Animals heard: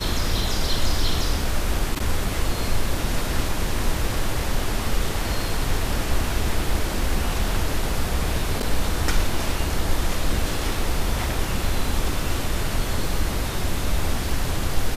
Black-capped Chickadee, Ovenbird